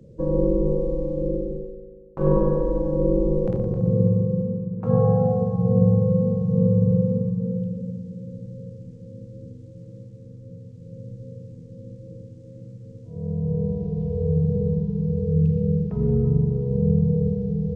deep pad sounds based on mallet sounds, physical modelling